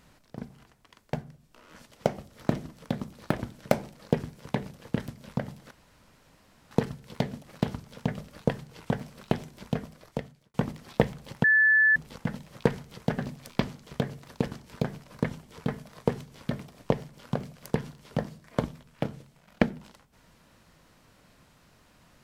ceramic 18c trekkingboots run
Running on ceramic tiles: low sneakers. Recorded with a ZOOM H2 in a bathroom of a house, normalized with Audacity.